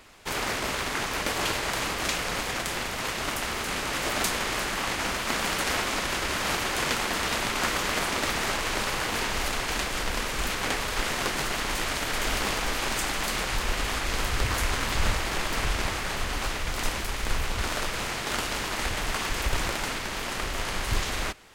rain on awning
Sharp rain sound on canvas awning over concrete stairwell, with some low rumbles from wind flapping the canvas. Recorded with microphones tucked behind ears for fairly good binaural effect.
binaural, rain, stereo